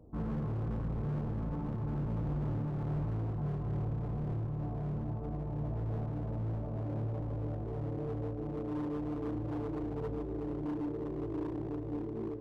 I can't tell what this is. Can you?
A drone I did in MetaSynth, has some nice filter sweeps.